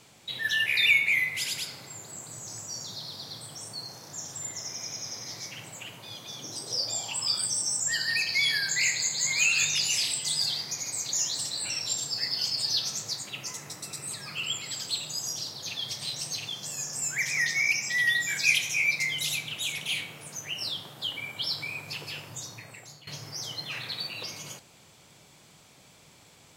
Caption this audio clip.
Gloucestershire wood in late April. Mid-morning. Birdsong. Blackbird and others